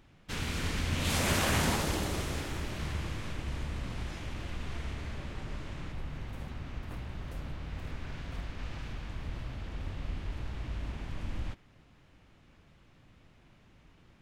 Autoja ohi märällä, loskaisella kadulla, nastarenkaita. Joskus jalankulkijoiden askeleita, 43" vetolaukku ohi. Taustalla liikenteen kuminaa kauempaa.
Paikka/Place: Suomi / Finland / Helsinki, PIkku-Huopalahti
Aika/Date: 10.02.2004